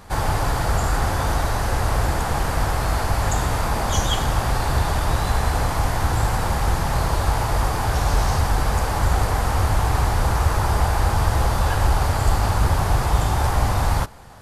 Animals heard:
American Robin